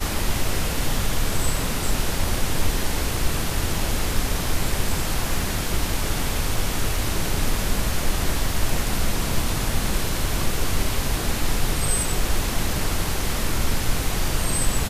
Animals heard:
Golden-crowned Kinglet